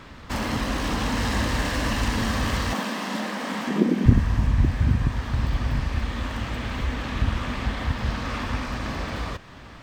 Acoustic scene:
street